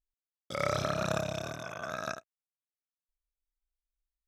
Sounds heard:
burping and eructation